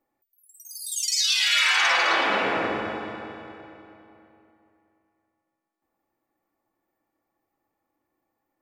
Alien windbells down
The sound of a spell forced upon an enemy by a magician. Falling pitch.
atonal, bomb, magic, bright, spell, stars, treble, stream, magician, bell, curse, teleport